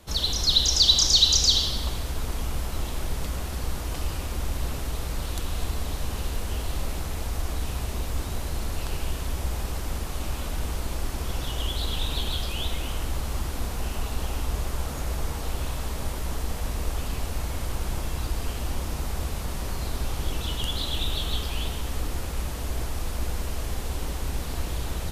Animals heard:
Ovenbird, Purple Finch, Red-eyed Vireo